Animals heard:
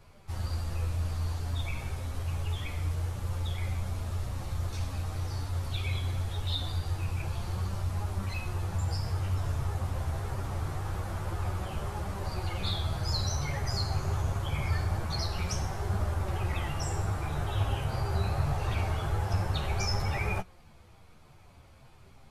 Gray Catbird